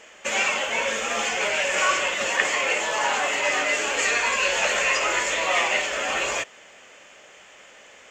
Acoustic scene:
crowded indoor